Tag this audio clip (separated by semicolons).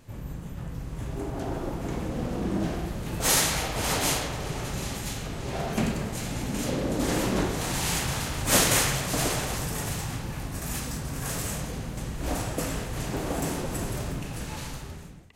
automatic-door; cart